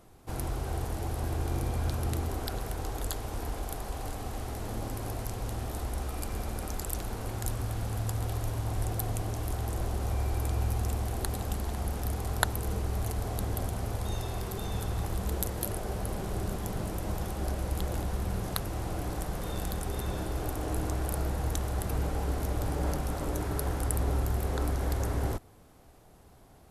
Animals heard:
Blue Jay